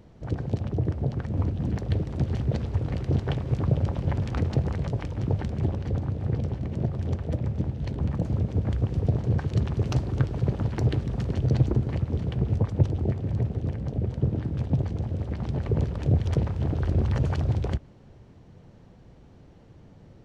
Lava loop
Heavy boiling, bubbling Lava.
Recorded using a heavy concoction of corn syrup, flour, and water over a gas stove.
boiling, cave, hot, Lava, bubbling, boil, fire